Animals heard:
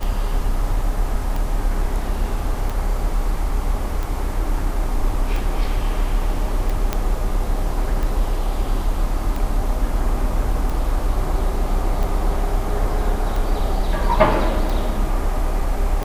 Ovenbird, Red-winged Blackbird